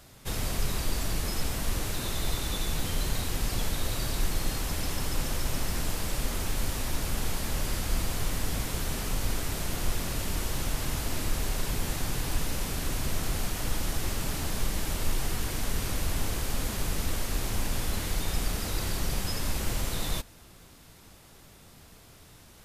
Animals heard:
Winter Wren